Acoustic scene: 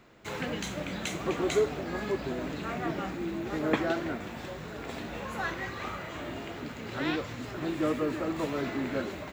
park